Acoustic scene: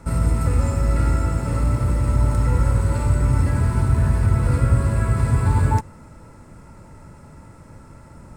car